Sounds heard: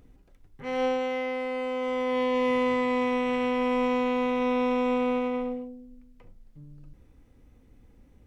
bowed string instrument, musical instrument, music